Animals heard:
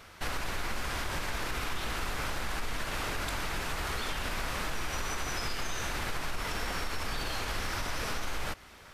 Black-throated Blue Warbler, Black-throated Green Warbler, Red-eyed Vireo